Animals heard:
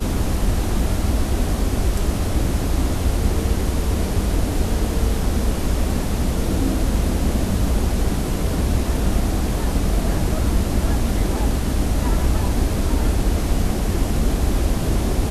Canada Goose